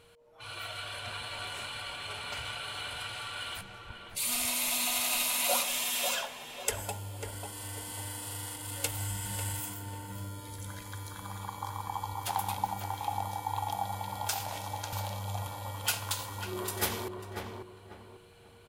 a coffeemachine grinding beans and producing coffee with milkfoam